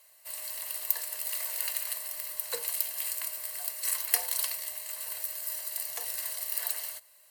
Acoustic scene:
kitchen